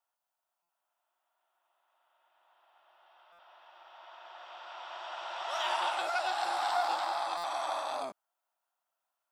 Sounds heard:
screaming, human voice